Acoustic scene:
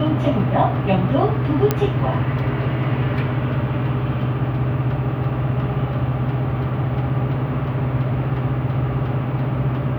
bus